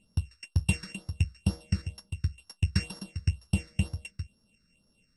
renu 01 116bpm
beat, loop, house, nujazz